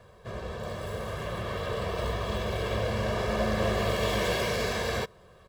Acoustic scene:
street